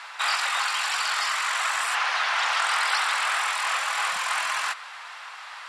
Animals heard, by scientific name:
Tettigettalna josei